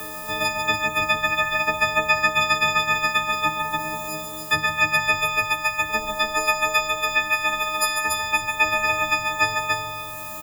irish dancing
A teenager who is internationally ranked for this style of dancing gives a demonstration in a echoey school gym. There is some applause at the end from the people watching.
Recorded with an AT4021 mic into a modified Marantz PMD661.